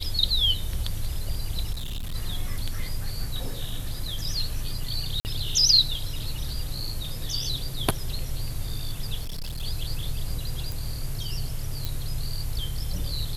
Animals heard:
Erckel's Francolin, Eurasian Skylark, Warbling White-eye